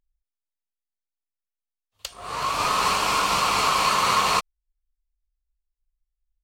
10 - Hair dryer
Blowing of hair dryer. (more versions)
air, bathroom, blowing, cz, hair, hairdryer